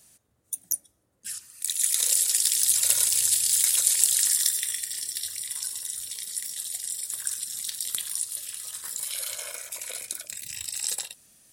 Hose water flowing. This sound could be used for manything from the sound of a garden hose to a stream.
field-recording, hose, ripple, splash, stream, water